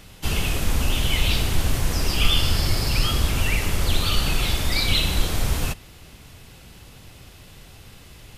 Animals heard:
American Crow, Eastern Wood pewee, Pine Warbler, Red-eyed Vireo, Rose-breasted Grosbeak